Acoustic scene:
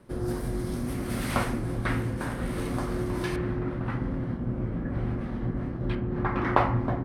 elevator